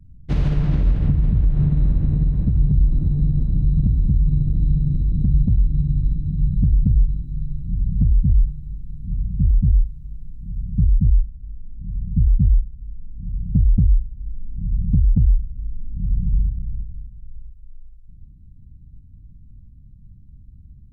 21 years old
wave, radio, sounds, future, star, SUN, space